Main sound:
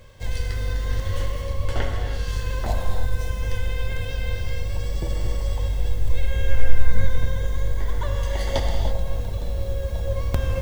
mosquito